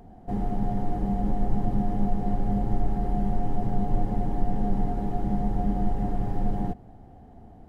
Noisy-Cooler mono
Field recording of a Cooler. Neumann KMi83 omni, Fostex FR2.